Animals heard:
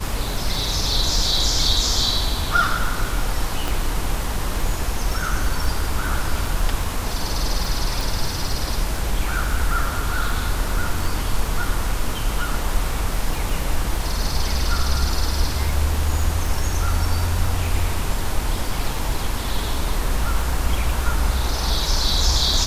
American Crow, Brown Creeper, Chipping Sparrow, Ovenbird